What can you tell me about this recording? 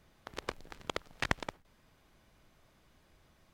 Various clicks and pops recorded from a single LP record. I carved into the surface of the record with my keys, and then recorded the needle hitting the scratches.
analog, glitch, noise, record